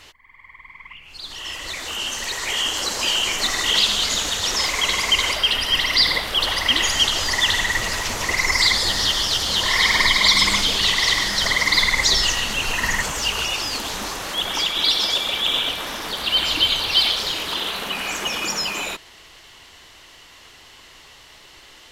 Ambient Forest Soundscape
I just borrowed some sounds from here so I thought I'd put them back in a more convenient form. Check it, it's a forest. A solid 5/10. Bye.
mix, outside, swamp